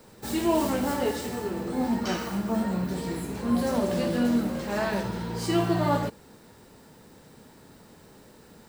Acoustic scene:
cafe